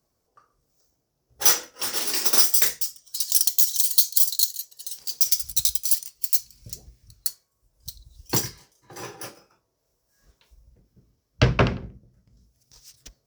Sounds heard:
cutlery dishes, wardrobe drawer open close